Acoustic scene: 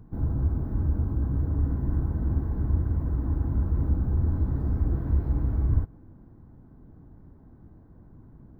car